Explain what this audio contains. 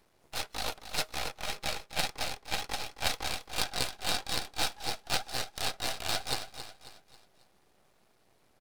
Mysounds HCP Dolia alarmclock
This is one of the sounds producted by our class with objects of everyday life.
France, Mysounds, Pac, Theciyrings